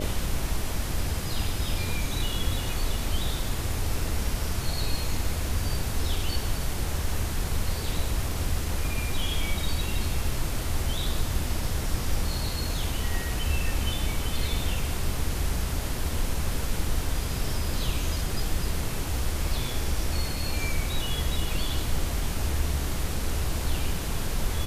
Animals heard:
Black-throated Green Warbler, Blue-headed Vireo, Hermit Thrush